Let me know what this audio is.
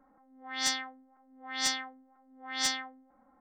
I've generated a pluck effect and applied the wahwah effect, then I reversed the sound and placed it just after the original one, finely the resulting sound is repeat twice.